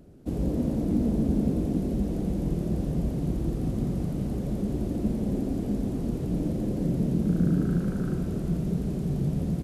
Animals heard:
Downy Woodpecker